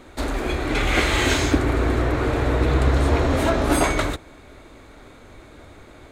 London Inside Red Bus
London, inside a red bus. Voices, bell sounds, engine sound, rattling, traffic noise.